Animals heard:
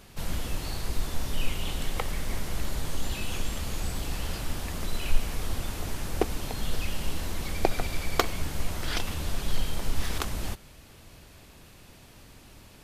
American Robin, Blackburnian Warbler, Eastern Wood pewee, Red-eyed Vireo